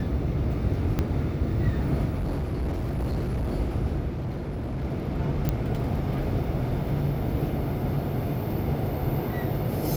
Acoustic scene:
subway